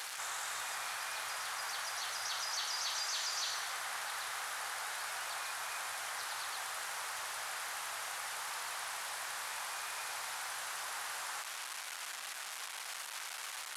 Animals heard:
Blue-winged Warbler, Ovenbird